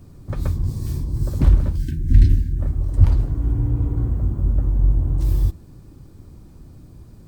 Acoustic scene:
car